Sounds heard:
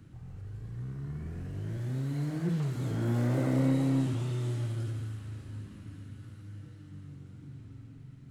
motorcycle, motor vehicle (road), vehicle